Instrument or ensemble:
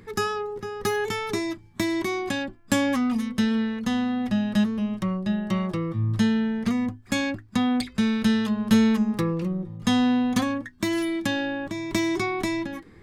acoustic guitar